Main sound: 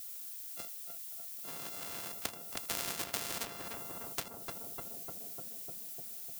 cough